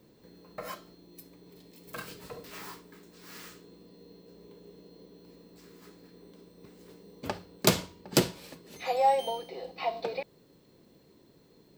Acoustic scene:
kitchen